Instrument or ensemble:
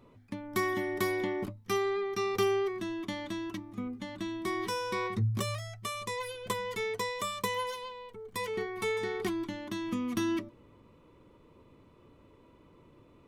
acoustic guitar